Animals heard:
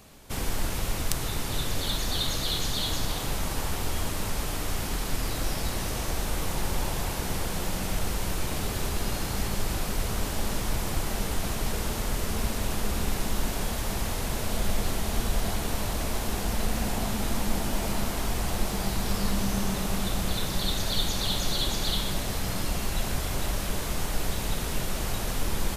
Black-throated Blue Warbler, Ovenbird, Red Crossbill, Yellow-rumped Warbler